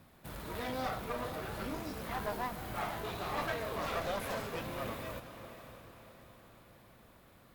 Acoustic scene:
crowded indoor